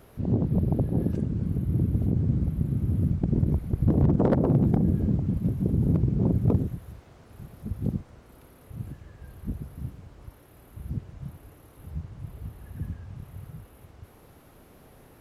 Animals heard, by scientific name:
Telmapsalta hackeri